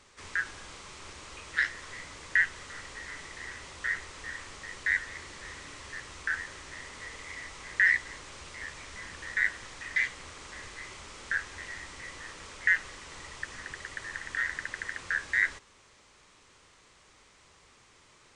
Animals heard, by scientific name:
Boana bischoffi